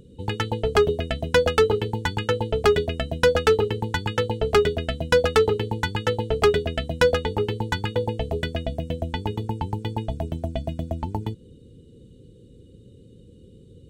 electro loop line
synth, techno